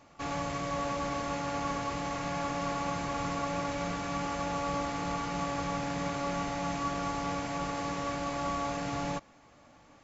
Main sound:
fan